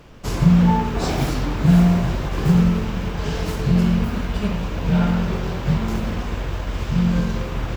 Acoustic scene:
cafe